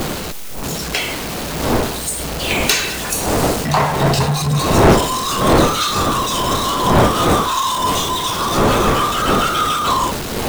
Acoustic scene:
restroom